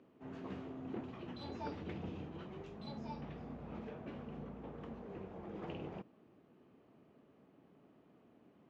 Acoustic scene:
bus